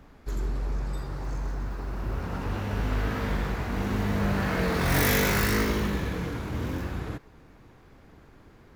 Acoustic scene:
street